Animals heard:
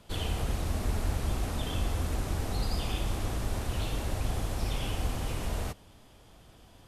Red-eyed Vireo